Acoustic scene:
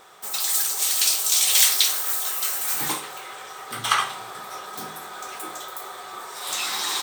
restroom